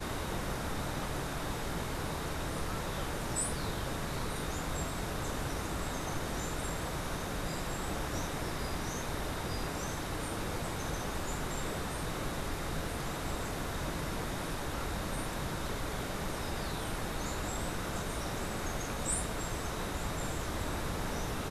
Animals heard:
Steely-vented Hummingbird